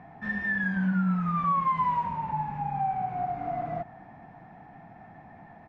a sound of a police car going past
funny, effect, game, sound, sfx